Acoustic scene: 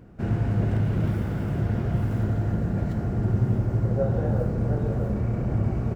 subway